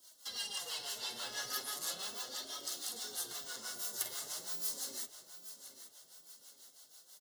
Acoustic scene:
crowded indoor